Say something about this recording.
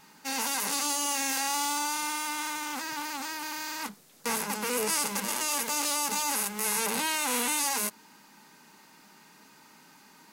Trapped Fly
A stereo recording of a fly stuck in flypaper, at about 24s I realised that the fly was the other side of the paper and moved the mics. Zoom H2 Front on-board mics. The reason it is so abrupt at the end is that I foolishly decided to get an external mic. My wife told me that it never made another sound as soon as I left the room. Does this count as a field recording ?
buzzing, bzz, wings, zzzz